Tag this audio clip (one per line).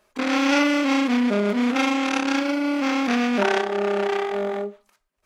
blues
smith
howie